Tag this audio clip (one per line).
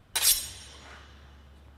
foley
movie
slash
slice
sword
sword-slash